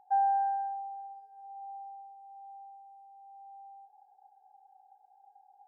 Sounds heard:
acoustic guitar, guitar, plucked string instrument, musical instrument, music